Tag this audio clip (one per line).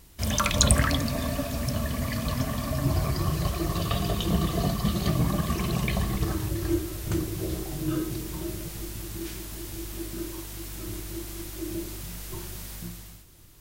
emptying
kitchen
metal
plug
pulling
sink
water